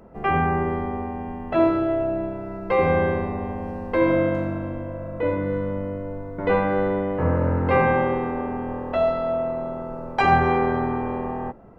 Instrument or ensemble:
solo piano